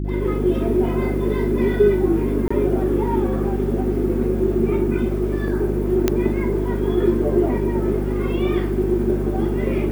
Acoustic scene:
park